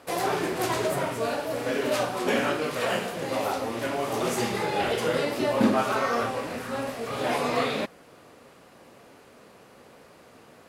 Gilroy Diner Ambience During Brunch
Taken at Longhouse Restaurant in Gilroy, CA.
breakfast, brunch, cafe, diner, dining, family, food, restaurant, silverware